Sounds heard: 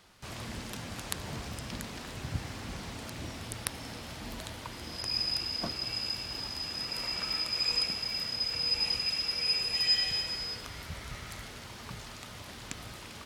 rain, train, water, rail transport, vehicle